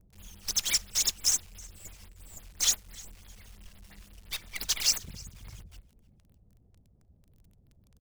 arguing birds
Birds (mostly thrushes) arguing over food on a snowy but sunny day in Reykjavik, Iceland.
thrush, reykjavik, iceland, suburb, winter